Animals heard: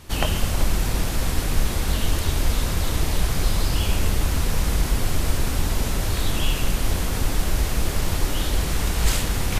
Ovenbird, Red-eyed Vireo